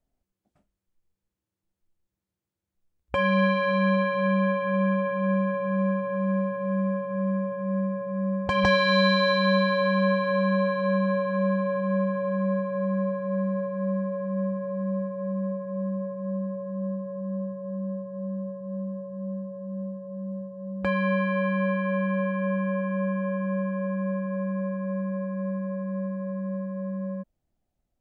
Himalayan Singing Bowl #38
Sound sample of antique singing bowl from Nepal in my collection, played and recorded by myself. Processing done in Audacity; mic is Zoom H4N.
chime, bowl, bell, meditation, metallic, harmonic, singing-bowl, brass, drone, hit, tibetan, ding, strike, tibetan-bowl, ring, clang, bronze, metal, ting, percussion, gong